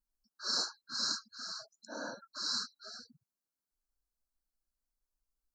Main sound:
sniff